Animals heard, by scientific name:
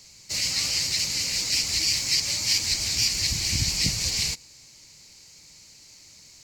Cicada orni